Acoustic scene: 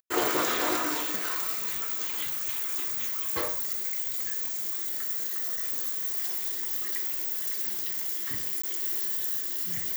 restroom